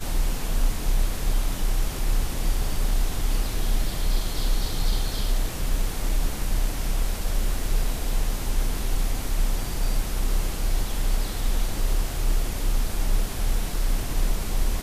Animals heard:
Black-throated Green Warbler, Ovenbird